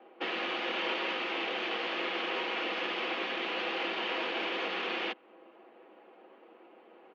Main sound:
fan